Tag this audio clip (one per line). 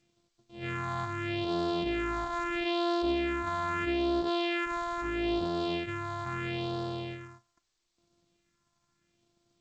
tenor
scale
Aminor
good-sounds
sax
neumann-U87